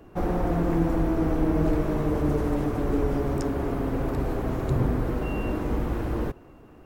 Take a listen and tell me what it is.
Air Raid Siren Test
warning, Saint-Petersburg, emergency, air-raid, defense, field-recording, siren, civil-defense, Russia